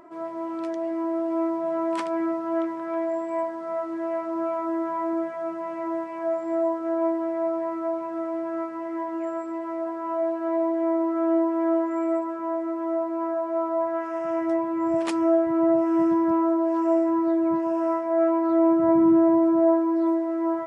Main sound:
siren